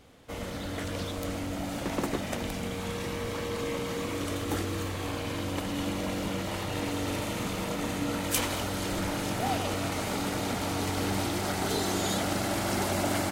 Boat Passing By The Dock
I was standing on the dock of our marina and recorded this small boat passing by. Recorded with my Sony stereo recorder.
Boat, Passing, Stereo